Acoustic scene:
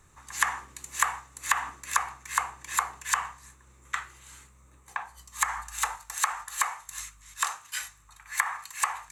kitchen